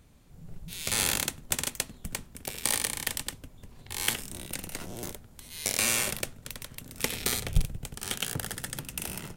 Me moving around in a plastic framed patio chair. I thought "This sounds like a pirate or ghost ship creaking" hmmmm.